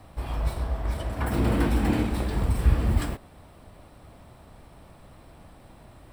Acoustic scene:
elevator